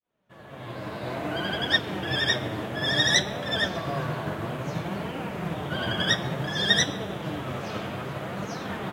20190323.kestrel.male.AB
A male Lesser Kestrel (Falco naumanni) screeching to a nearby female. City noise in background. Recorded in late afternoon on my rooftop, using Audiotechnica BP4025 into Sound Devices Mixpre-3 with limiters off.
birds, city, field-recording, hawk, kestrel, nature, screech, south-spain, spring